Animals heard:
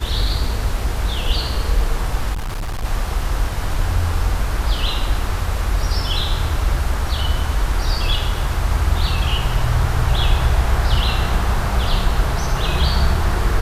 Red-eyed Vireo